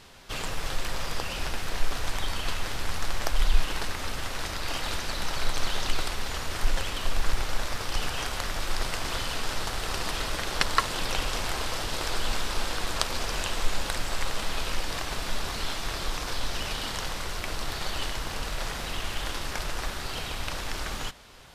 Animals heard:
Blackburnian Warbler, Ovenbird, Red-eyed Vireo